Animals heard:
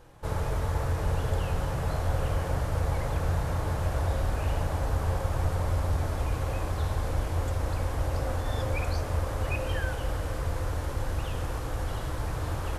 Gray Catbird, Red-eyed Vireo